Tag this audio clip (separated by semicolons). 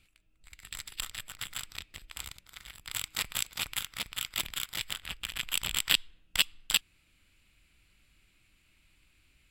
MTC500-M002-s13; glass